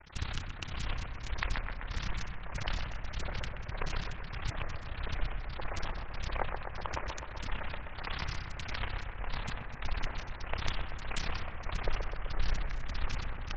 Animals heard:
Dark-eyed Junco